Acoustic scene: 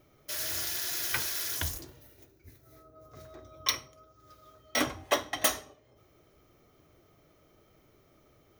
kitchen